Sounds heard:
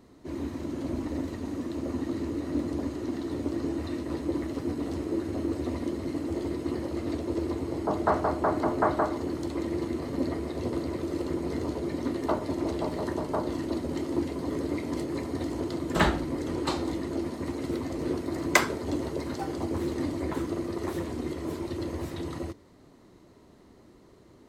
coffee machine, door open close, footsteps